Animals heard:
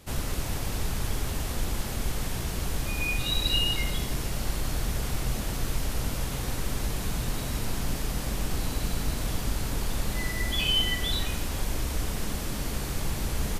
Hermit Thrush, Winter Wren